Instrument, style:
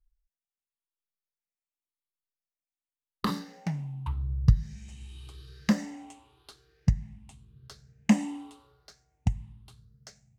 drum kit, rock